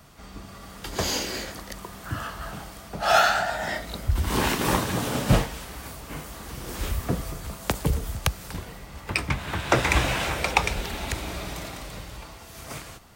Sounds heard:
wardrobe drawer open close